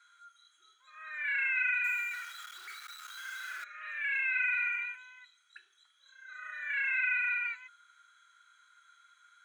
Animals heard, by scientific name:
Adenomera diptyx, Leptodactylus labyrinthicus, Physalaemus albonotatus